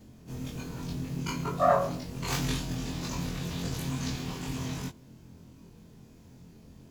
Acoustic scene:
kitchen